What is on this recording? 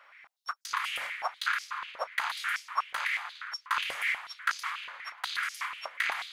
percussion cut from my latest hard trance track